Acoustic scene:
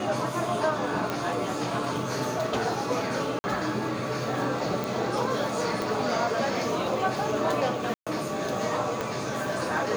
crowded indoor